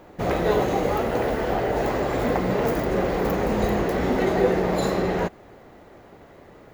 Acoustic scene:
restaurant